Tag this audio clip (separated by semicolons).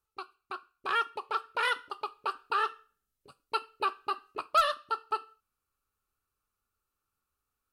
animal; hen; cackle; chicken; clucking; cluck; chickens